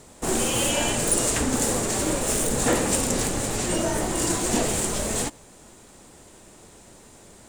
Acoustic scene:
crowded indoor